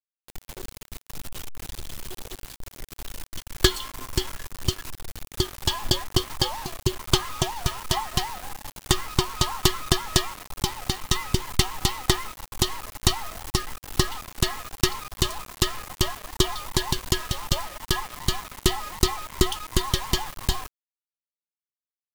mostly empty soda can playing
Me tapping random rhythms on the side of a 7-up can held by it's tab at a 70-degree angle under the mic with the opening facing the mic. It has just a few drops left in it. The soda sloshes around verrying the tone with each strike. Recorded with cheap 12-year-old Radio Shack mic.
slosh, soda, booing, finger-nails, playing, metallic, lowfi, liquid, sloosh, metal, soda-can, random, boing, percussion, tapping, can, pop-can, rhythms